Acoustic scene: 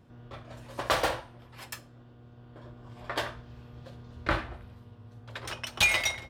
kitchen